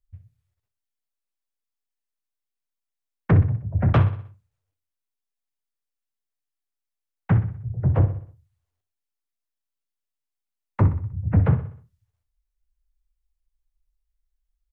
Bass Drum Fx1
A bass drum hit with mallet. Recorded with an AT2020 through a fast track. Edited in Ableton.